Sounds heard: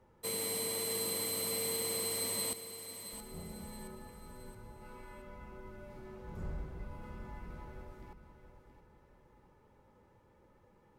bell ringing, vacuum cleaner